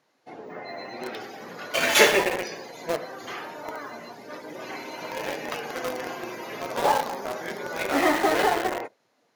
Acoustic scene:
cafe